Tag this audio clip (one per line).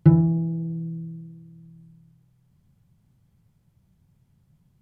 acoustic
multisample
pizzicato
pluck